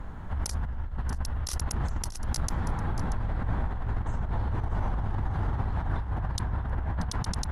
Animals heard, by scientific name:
Magicicada septendecula